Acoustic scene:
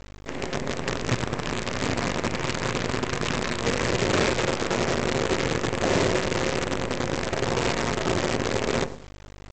subway station